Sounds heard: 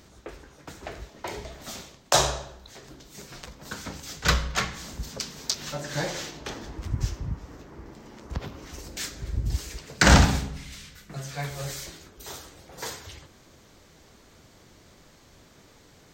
door open close, footsteps, light switch